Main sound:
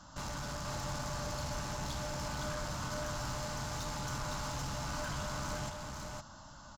pump